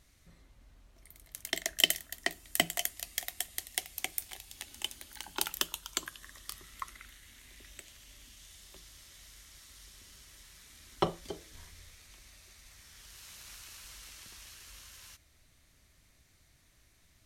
Pouring Nalu in a glass with ice